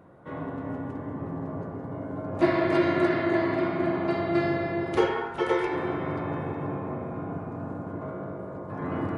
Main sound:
piano